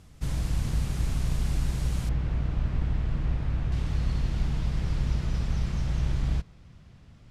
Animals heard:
Black-throated Green Warbler, Blackburnian Warbler